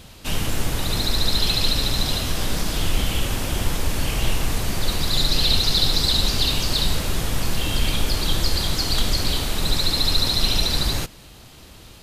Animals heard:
Dark-eyed Junco, Ovenbird, Red-eyed Vireo, Wood Thrush